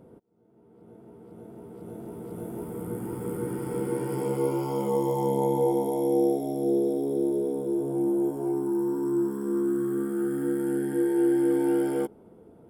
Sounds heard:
singing, human voice